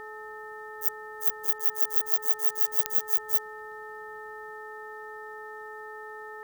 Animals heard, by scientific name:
Phaneroptera falcata